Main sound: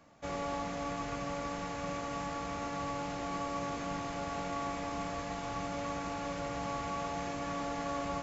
fan